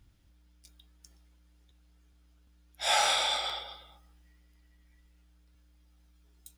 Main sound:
sigh